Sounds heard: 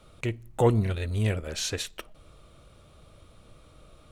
human voice